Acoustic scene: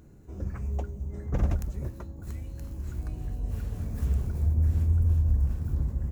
car